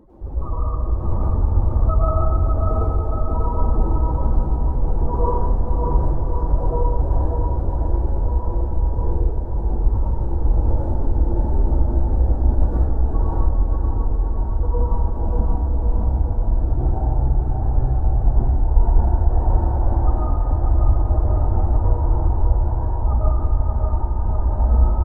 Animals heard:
Canada Goose